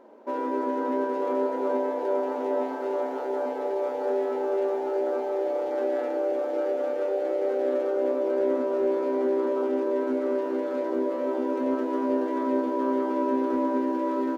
FairyDrops A 140BPM
I make this ambiance with a sample and native plugins of ableton.
Enjoy!
Aerian, Ambiance, Cinematic, Space